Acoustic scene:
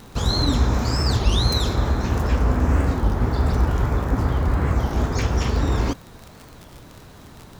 park